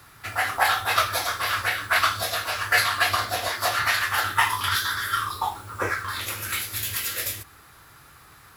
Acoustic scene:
restroom